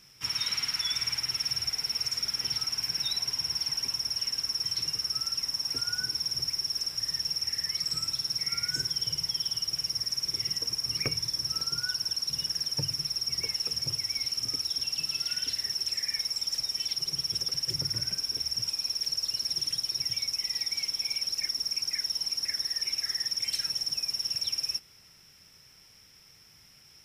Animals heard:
Red-backed Scrub-Robin